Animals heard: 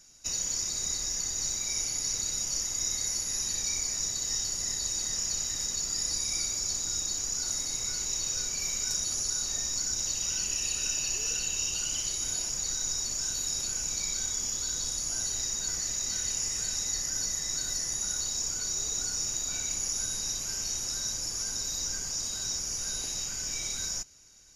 Amazonian Motmot, Amazonian Trogon, Black-faced Antthrush, Goeldi's Antbird, Spot-winged Antshrike, Striped Woodcreeper